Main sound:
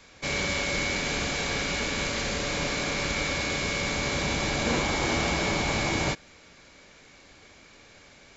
pump